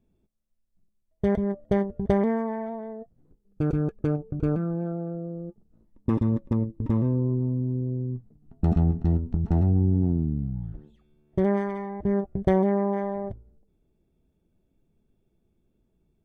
Fretless jBass 8ttva squacks jam
recorded using Native Instruments AK-1 interface and Presonus Studio One v5 DAW.
playing some licks around twelfth frets
bass, fretless, jBass, licks